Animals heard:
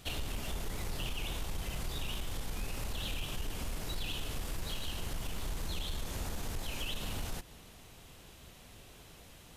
Red-eyed Vireo